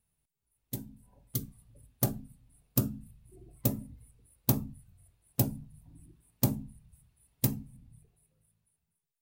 34.5 repetitive basic sound (useful for hits)
made with a plushie on a table